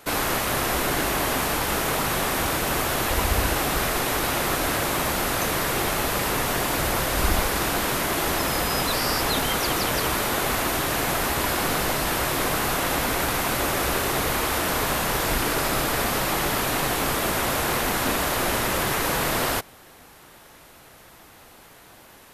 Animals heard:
White-crowned Sparrow